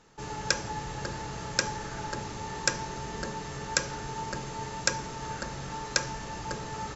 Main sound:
valve